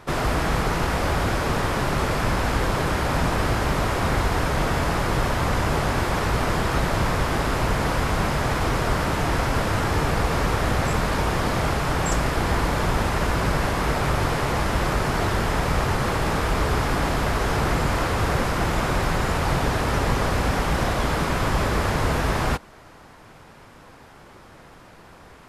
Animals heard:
unidentified bird